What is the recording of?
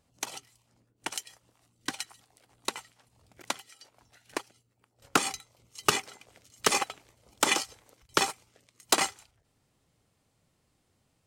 Gathering Stone Resources
Sounds from making holes in the ground to place a mortar in it, it could also be used for preparations of building a tent. What I envision most is though that a real time strategy worker is harvesting coal, iron, metal, gold or stone resources using a pickax or shovel on hard ground. It could also be a massively multiplayer role playing game with the harvesting features.
build, builder, building, constructing, construction, game, gatherer, gathering, gold, harvest, iron, ore, resource, site, stone, stone-age, tool, video-game